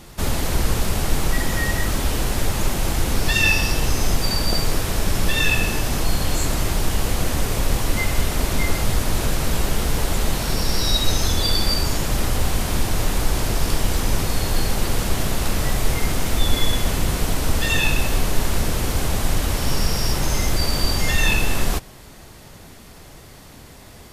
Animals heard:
Black-capped Chickadee, Black-throated Green Warbler, Blue Jay, Yellow-rumped Warbler